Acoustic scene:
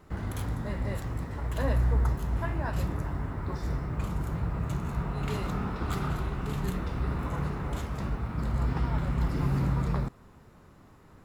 residential area